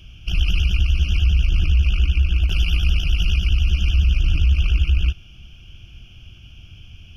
I like simulation or experiments creating sounds that remind of Engines.